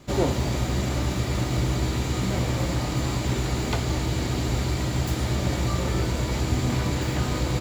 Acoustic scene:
cafe